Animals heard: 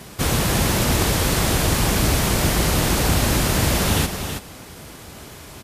Red-eyed Vireo